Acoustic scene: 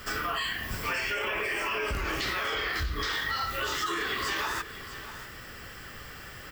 crowded indoor